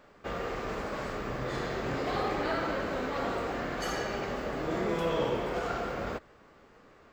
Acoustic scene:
subway station